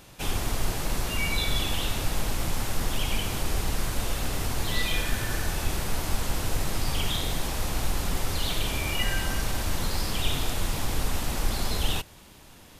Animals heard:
Red-eyed Vireo, Wood Thrush